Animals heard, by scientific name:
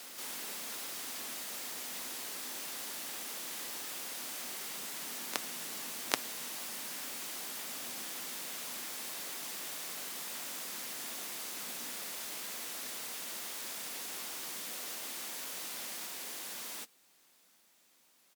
Isophya modestior